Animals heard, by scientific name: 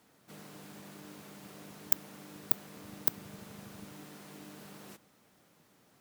Tylopsis lilifolia